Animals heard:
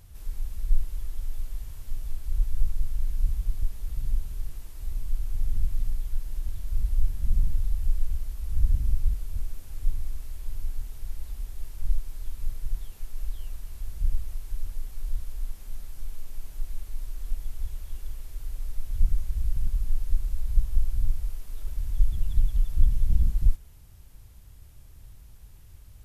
Gray-crowned Rosy-Finch, Rock Wren